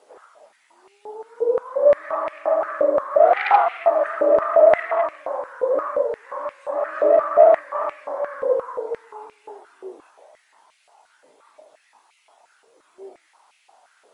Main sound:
wind